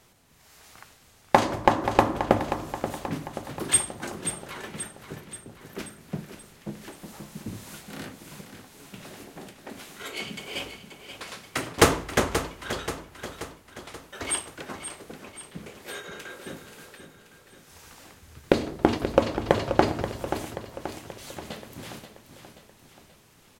Someone knocks on the door. Someone else arrives to open the door. The two characters go inside after the door closes.
Knoc knoc -> Footstep -> Dorr opening -> Footsteps -> Door closing -> Footsteps
Ch1 : Boom (outside the apartment, on the staircase)
Ch2 : Character 1 (inside the apartment, who open and close the door)
Ch3 : Character 2 (on the staircase, who knoc the door and enter)
The sequence is repeated 3 times.